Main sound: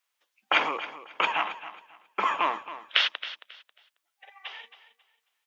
cough